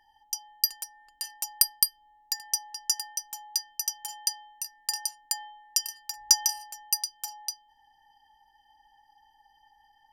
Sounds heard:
chink and clink, glass